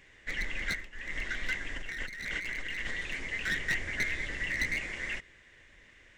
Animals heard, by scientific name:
Boana bischoffi, Scinax perereca, Sphaenorhynchus surdus